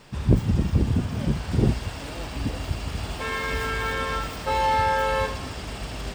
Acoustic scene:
street